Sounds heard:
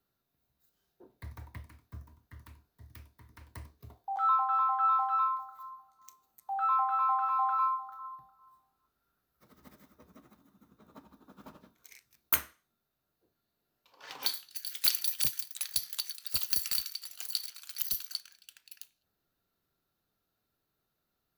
keyboard typing, keychain, phone ringing